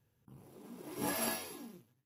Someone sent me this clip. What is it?
BS Zip 5
metallic effects using a bench vise fixed sawblade and some tools to hit, bend, manipulate.